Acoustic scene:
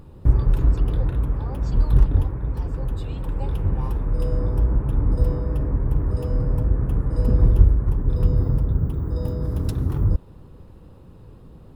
car